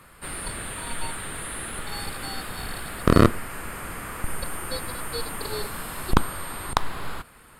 Sweeping radio bands. Made on an Alesis Micron and processed.
alesis, clicks, interference, micron, radio, static, synthesizer, white-noise